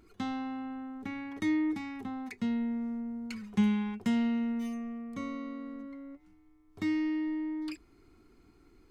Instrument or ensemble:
acoustic guitar